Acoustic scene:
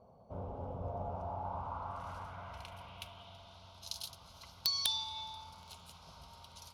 car